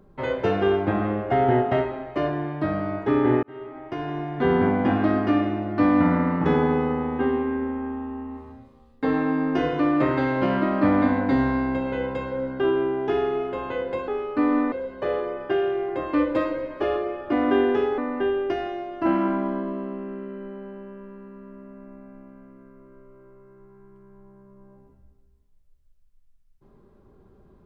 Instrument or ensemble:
solo piano